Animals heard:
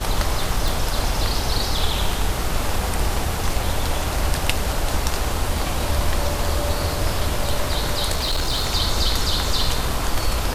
Black-throated Blue Warbler, Mourning Warbler, Ovenbird